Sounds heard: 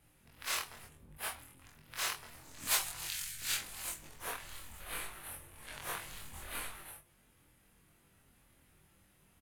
walk and footsteps